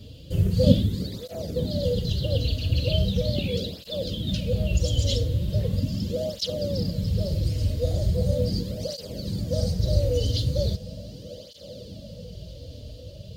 Birds in forest
birds forest spring bird nature field-recording birdsong